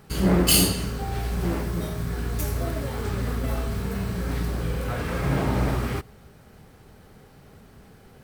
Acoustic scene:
cafe